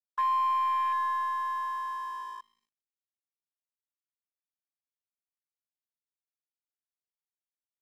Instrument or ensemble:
hand chimes